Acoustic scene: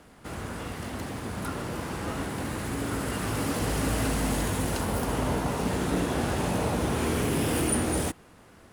street